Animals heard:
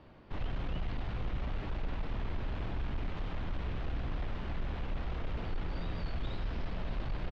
American Goldfinch, Black-throated Green Warbler